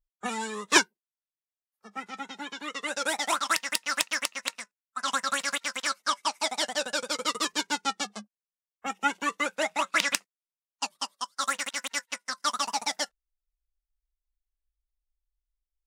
I recorded my favorite odd groan toy. These are the quick random slides, some parts have the slap of the whistle hitting the end of the tube. Recorded with my Sennheiser 416 on a Tascam DR-680.